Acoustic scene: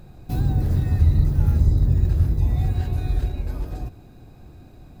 car